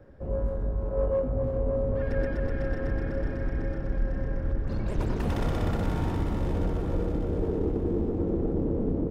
qbist reggae
Sounds ensue
source:
atmospheric, dub, electronic, manipulation, noise, reggae, soundscape, synthesized